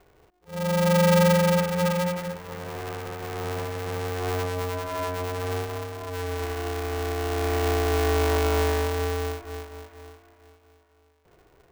The Witch house 3
Hello friends!
HQ dark ambient pad. Best used for horror movie, game dark scene etc.
Just download!
Enjoy! And best wishes to all indie developers!
ambience, ambient, atmosphere, cinematic, dark, drama, drone, film, horror, pad, scary, sinister, soundesign, synth, terror